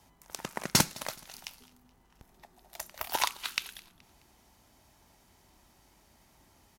Bell pepper squeezing
Foley used as sound effects for my audio drama, The Saga of the European King. Enjoy and credit to Tom McNally.
This is the sound of me squeezing a ripe, raw bell pepper in my bare hand. There's a lovely wet implosion sound and some squishing that would work well for some over-the-top gore or fleshy explosions.
bell-pepper, crush, gore, head-explode, pepper, squash, squelch, squish